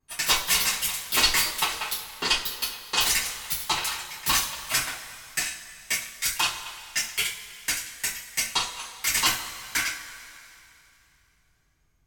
This was created as the sound of bullets hitting robots. I dropped coins on a music stand and then pitch shifted them. Oktava 012 microphone through Neve preamp and Apogee Mini-Me A/D.